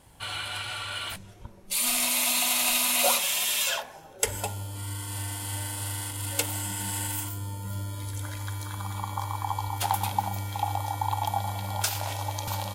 a coffeemachine grinding beans and producing coffee with milkfoam